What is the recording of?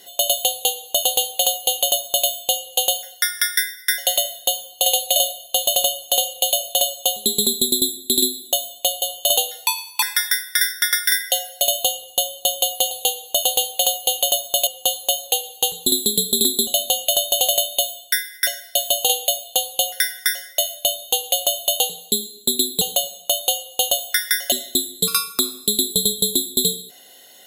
Algorithmic phase modulated mallets.